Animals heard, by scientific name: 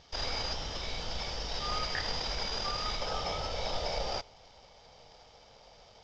Pithecopus azureus